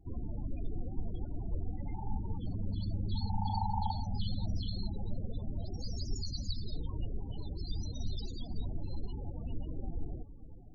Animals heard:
Black-throated Blue Warbler, Chestnut-sided Warbler, Hairy Woodpecker, Ovenbird